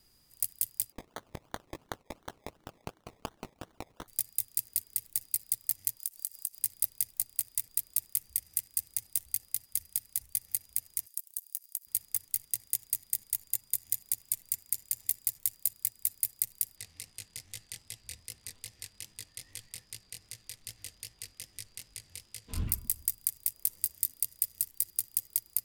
Fast Ticking Slowing Down
A fast ticking noise getting slower towards the end. Made from some sort of clockwork mechanism placed right in from of the mic :)